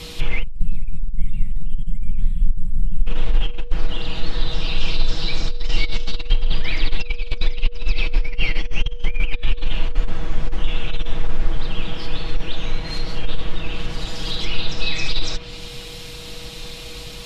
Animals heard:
Black-and-white Warbler, Black-throated Blue Warbler, Eastern Wood pewee, Ovenbird, Red-eyed Vireo, Rose-breasted Grosbeak